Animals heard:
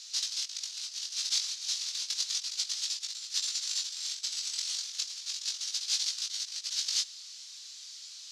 Golden-crowned Kinglet